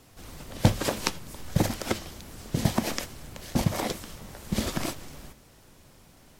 soil 15a darkshoes walk
Walking on soil: dark shoes. Recorded with a ZOOM H2 in a basement of a house: a wooden container placed on a carpet filled with soil. Normalized with Audacity.
walking, step, footsteps, walk, footstep, steps